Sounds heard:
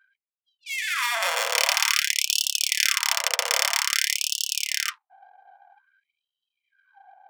squeak, door, wood, domestic sounds and home sounds